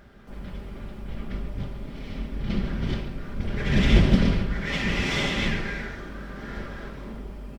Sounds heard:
wind